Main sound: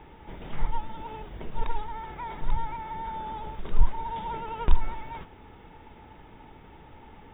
mosquito